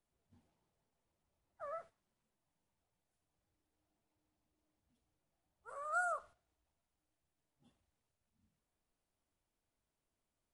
A pair of owls stationed themselves outside my half-basement bedroom window in Colorado early this morning around 12am. Unfortunately I only had my phone to capture them with, but it still turned out alright, save for the periodic VOX-like breaks when silencing background noise.
The hoot is obvious as to the source, but I'm unsure about the screech/cry that occurs with equal frequency. Is it the response of a mate? Or just the yip of a curious neighbor dog?